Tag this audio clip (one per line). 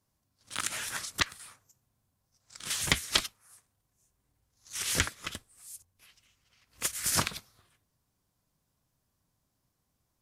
turn
page
flipping
paper
flip
turning
book
books
pages